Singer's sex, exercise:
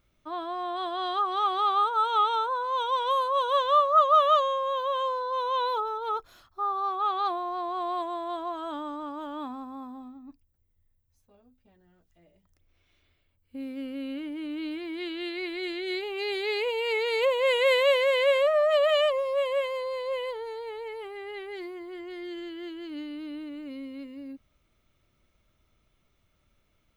female, scales